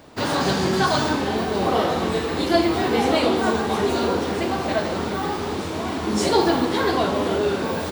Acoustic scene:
cafe